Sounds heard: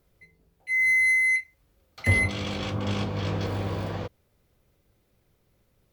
microwave